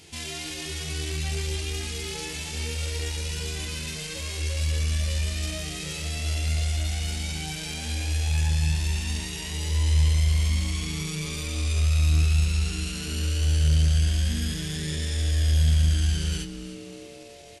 This is a saw wave sound from my Q Rack hardware synth with a low frequency filter modulation imposed on it. Since the frequency of the LFO is quite low, I had to create long samples to get a bit more than one complete cycle of the LFO. The sound is on the key in the name of the file. It is part of the "Q multi 004: saw LFO-ed filter sweep" sample pack.